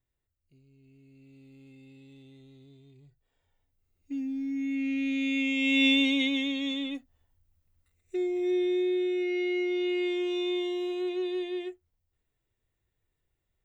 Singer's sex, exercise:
male, long tones